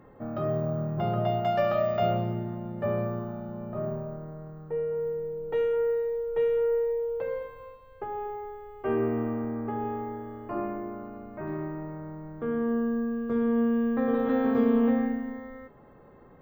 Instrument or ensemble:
solo piano